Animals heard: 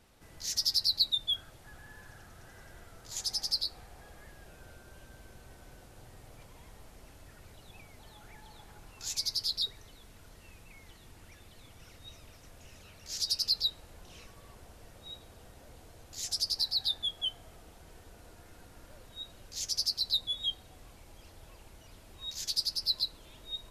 Red-backed Scrub-Robin